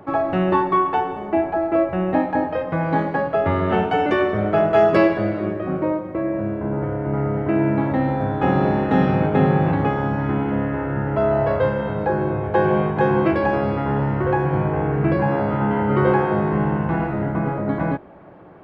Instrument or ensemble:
solo piano